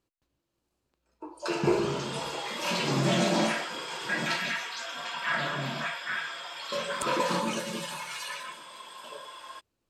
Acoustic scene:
restroom